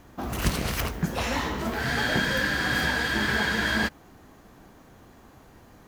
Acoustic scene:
crowded indoor